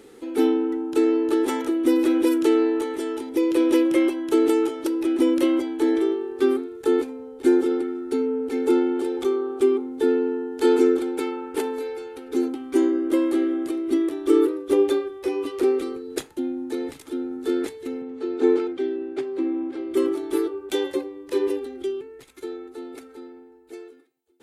Ukulele short chorded melody
A simple background chord progression on the Uke.
chords, acoustic, jam, short, background, ukulele, ukelele, button, ambient, strings, sound, music, melody